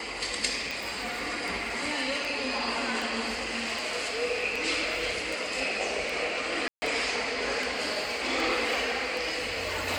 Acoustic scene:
subway station